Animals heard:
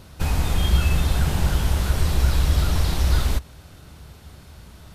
American Crow, Hermit Thrush, Ovenbird